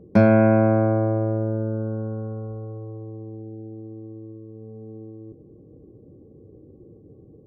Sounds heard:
acoustic guitar, guitar, plucked string instrument, musical instrument, music